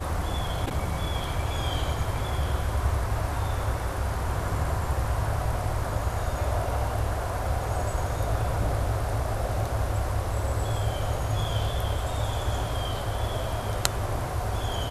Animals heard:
Blue Jay, Pileated Woodpecker